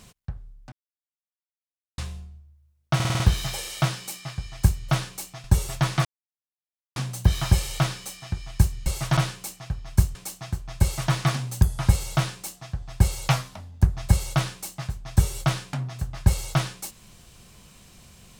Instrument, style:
drum kit, jazz